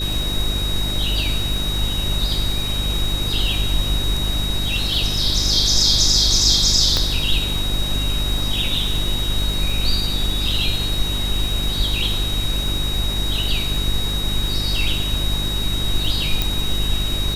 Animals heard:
Eastern Wood pewee, Ovenbird, Red-eyed Vireo